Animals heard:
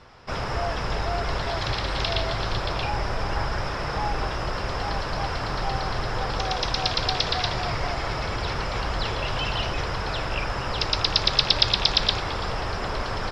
Emerald-spotted Wood-Dove